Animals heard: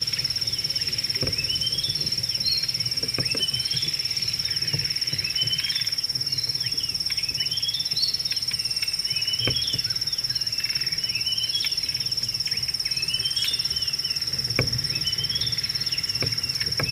Dideric Cuckoo, Red-backed Scrub-Robin